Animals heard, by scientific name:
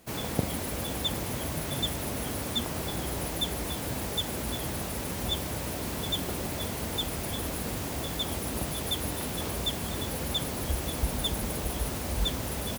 Eugryllodes pipiens